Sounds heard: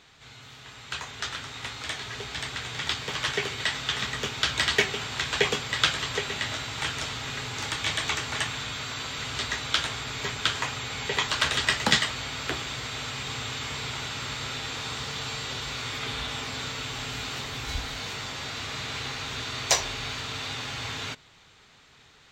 keyboard typing, light switch, vacuum cleaner